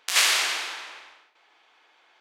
I loaded a slew of random IR files into Kontakt, played them through other IRs and into the Plate140, FairChild670, and Neve1073 plug ins off the UAD card. Then I selected 5 good hits and applied Logic's offline compression and destructive fade envelopes. I loaded them into Space Designer and it produces deep/bright/spacious reverbs.
reverb, uad, convolution